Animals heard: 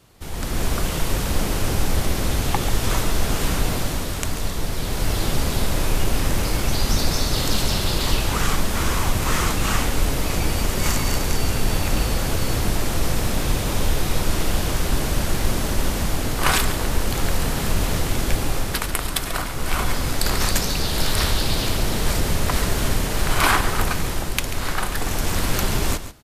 Northern Waterthrush, Ovenbird, White-throated Sparrow